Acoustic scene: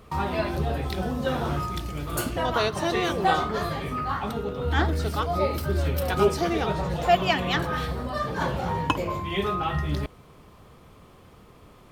crowded indoor